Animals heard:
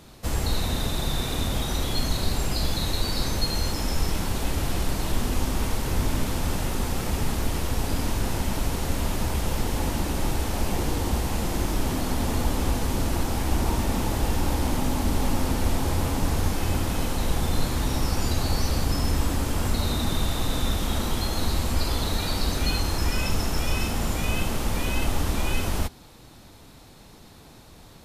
Red-breasted Nuthatch, Winter Wren